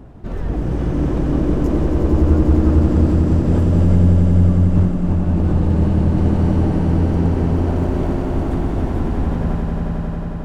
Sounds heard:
car passing by, car, motor vehicle (road), vehicle